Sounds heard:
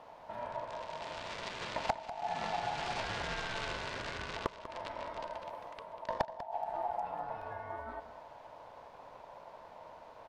fireworks, explosion